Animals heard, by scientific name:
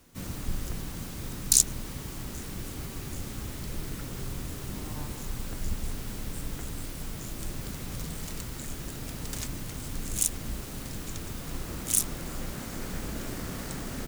Chorthippus brunneus